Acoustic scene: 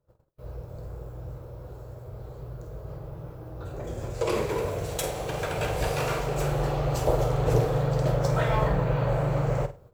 elevator